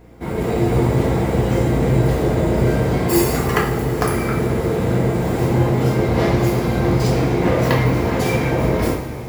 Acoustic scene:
crowded indoor